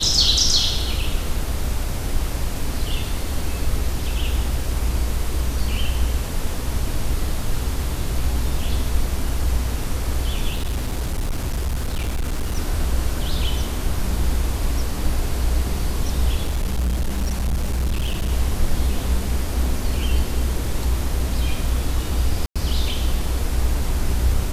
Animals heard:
Ovenbird, Red-eyed Vireo